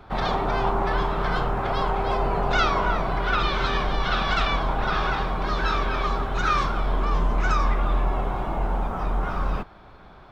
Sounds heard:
gull and seagull, crow, bird, wild animals, animal